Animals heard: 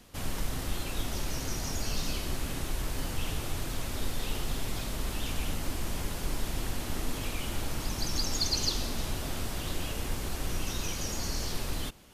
Chestnut-sided Warbler, Red-eyed Vireo